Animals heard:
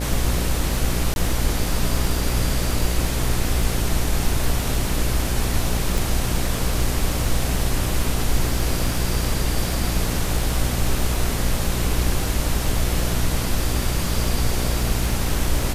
Dark-eyed Junco